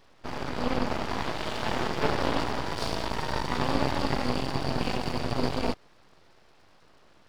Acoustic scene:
subway station